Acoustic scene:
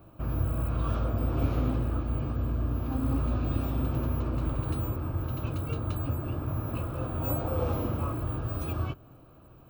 bus